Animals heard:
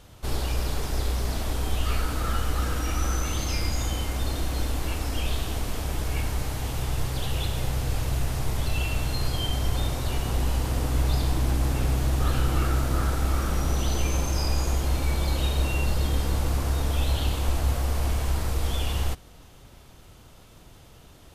American Crow, Black-throated Green Warbler, Hermit Thrush, Ovenbird, Red-eyed Vireo, White-breasted Nuthatch